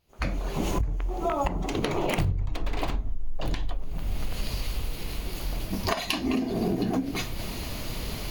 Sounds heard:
footsteps, window open close